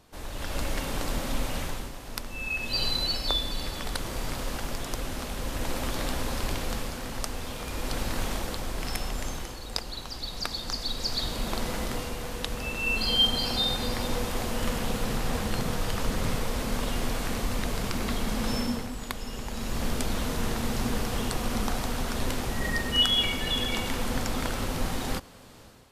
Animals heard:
Hermit Thrush, Ovenbird